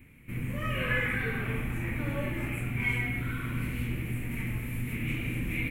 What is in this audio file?
stairway high school distant voices echo and ventilation hum +steps kid run by down stairs
high, stairway, echo, school, voices, distant